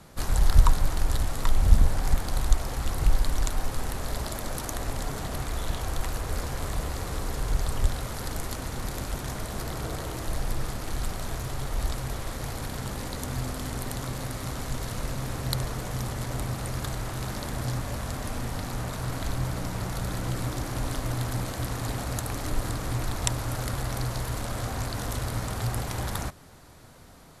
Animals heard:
Red-winged Blackbird